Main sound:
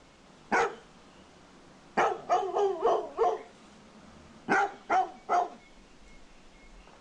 dog bark